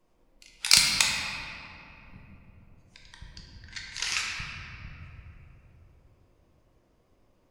Mono recording... reloading an 8mm Valtro mod AP92 Army replica pistol. In order the sounds are: Pulling back the slide, pulling out the mag, placing the mag into the pistol, releasing the slide, pulling the trigger, pulling back the hammer, second trigger pull.
gun, magazine, pistol, reload, trigger, weapon